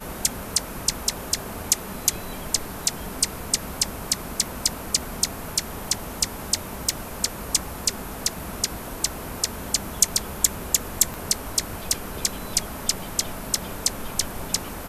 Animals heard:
White-crowned Sparrow